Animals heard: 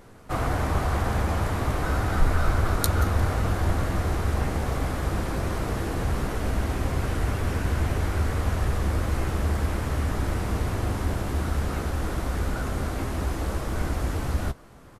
American Crow